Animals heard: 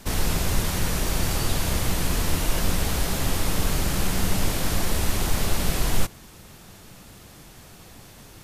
Black-throated Green Warbler